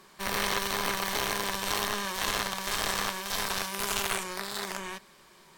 Aluminium Welder from 3 Positions
An aluminium welder recorded in action from 3 different positions - approx 30cm, 1m & 2.5m distance.
Alex Fitzwater/needle media 2017
aluminium, burn, effect, electric, foley, hardware, industrial, metal, sfx, shed, shock, short-circuit, sound, tase, taser, tool, tools, weld, welder, welding, work, workshop